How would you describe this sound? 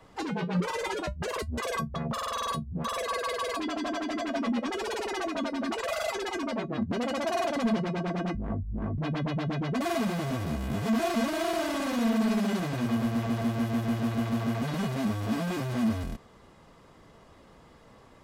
Angry Wobbles
angry, Blah, dubstep, Ex, rant, Wife, wobble